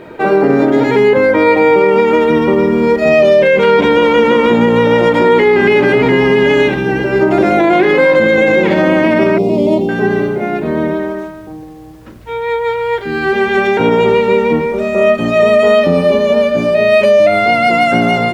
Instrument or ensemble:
accompanied violin